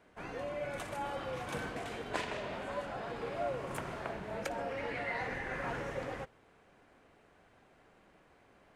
20100322.city.evening
longish take of relaxed ambiance in a pedestrian area in downtown Seville. It's spring time, kids play, skaters jump all around, adults talk, swifts screech... Very few noises from vehicles. Recorded in Plaza Nueva using a pair of Shure WL183 into Fel preamp, Edirol R09 recorder
ambiance, field-recording, spring, city